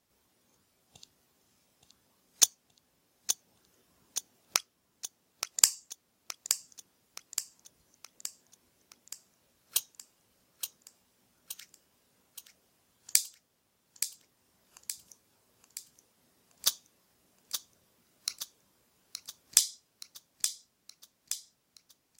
A 3-inch folding pocket-knife opening and closing. Recorded very close to the microphone. Makes a snick/click sound. The sharp blade folds into a steel housing so the sound is metal on metal.
Recorded: August 2014, with Android Voice Recorder (mono), inside/evening in very quiet room. Noise reduction with Audacity.